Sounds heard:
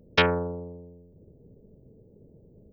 guitar, plucked string instrument, musical instrument, music